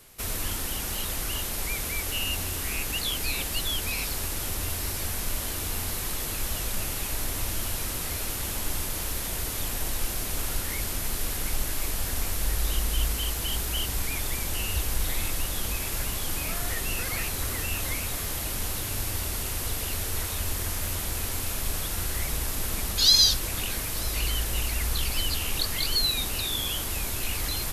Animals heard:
Chinese Hwamei, Erckel's Francolin, Eurasian Skylark, Hawaii Amakihi